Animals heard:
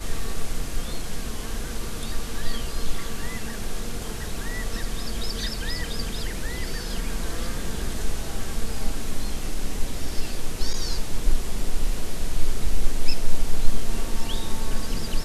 Chinese Hwamei, Hawaii Amakihi